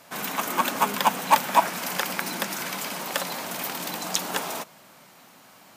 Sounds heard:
chicken and rooster, fowl, livestock and farm animals and working animals, animal